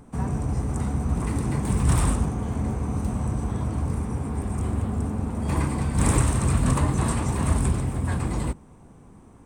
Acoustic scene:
bus